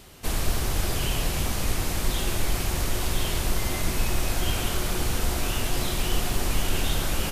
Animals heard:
Hermit Thrush, Red-eyed Vireo